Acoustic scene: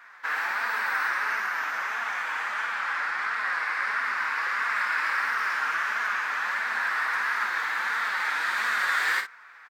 street